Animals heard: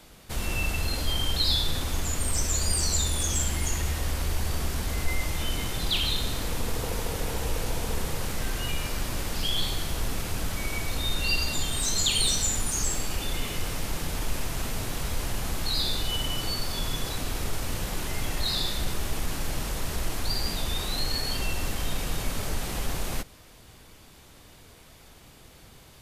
Blackburnian Warbler, Blue-headed Vireo, Eastern Wood pewee, Hermit Thrush, Wood Thrush